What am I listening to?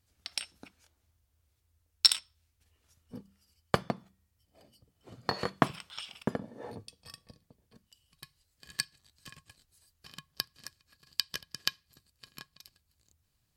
Indoor Beer Bottle Dishes Noises Various Miscellaneous
Miscellaneous sounds made by a beer bottle. Cap open, fork clink, etc.
indoor, kitchen, soundeffects, wood